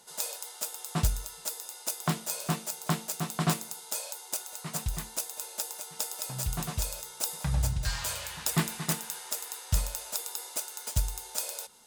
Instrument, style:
drum kit, jazz